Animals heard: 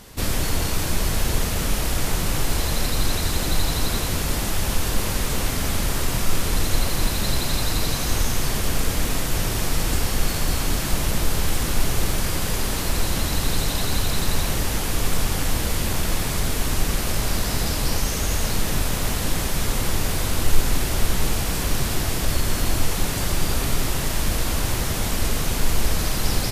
Black-throated Green Warbler, Dark-eyed Junco, Northern Parula